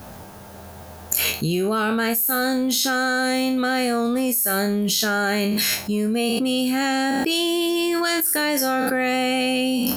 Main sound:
sigh